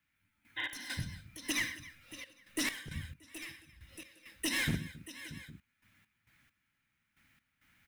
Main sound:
cough